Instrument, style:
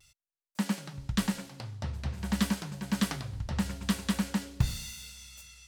drum kit, soul